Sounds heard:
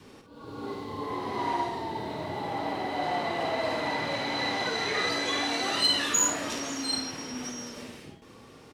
subway and metro and underground, rail transport, vehicle